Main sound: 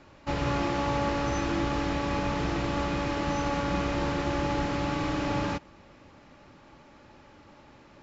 fan